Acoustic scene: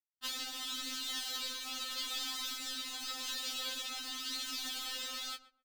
subway